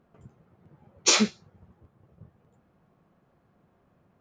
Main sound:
sneeze